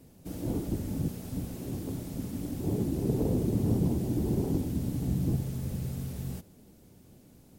Denver Sculpture Scottish Cow
Contact mic recording of bronze sculpture “Scottish Cow” by Dan Ostermiller, 2006. This sits just to the east of the Denver Art Museum. Recorded February 20, 2011 using a Sony PCM-D50 recorder with Schertler DYN-E-SET wired mic; mic on the muzzle. Plenty of wind noise.